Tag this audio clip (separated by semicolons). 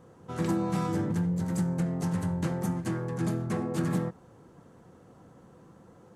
flamenco; acoustic